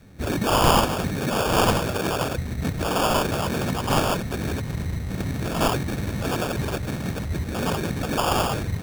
This sample is part of the “Wind” sample pack. Created using Reaktor from Native Instruments. High frequencies and quite speedy and short whipping sounds.
ambient, drone, reaktor, soundscape, wind